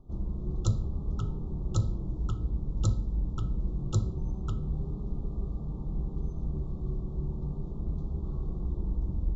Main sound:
valve